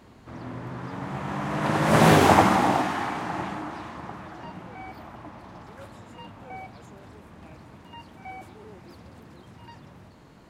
5 - Forbes & Morewood Intersection - Trk-8 South
Field Recordings from May 24, 2019 on the campus of Carnegie Mellon University at the intersection of Forbes and Morewood Avenues. These recordings were made to capture the sounds of the intersection before the replacement of the crossing signal system, commonly known as the “beep-boop” by students.
Recorded on a Zoom H6 with Mid-Side Capsule, converted to Stereo
Editing/Processing Applied: High-Pass Filter at 80Hz, 24dB/oct filter
Recorded from the south side of the intersection.
Stuff you'll hear:
Car speeds through yellow light
Crossing signal (0:06)